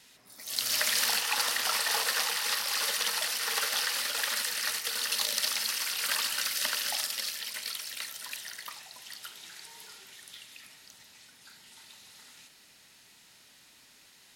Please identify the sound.
Water Pipes 03
flow, liquid, pipes, stream, water